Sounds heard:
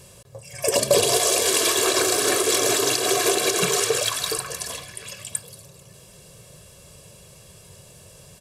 toilet flush, water, domestic sounds and home sounds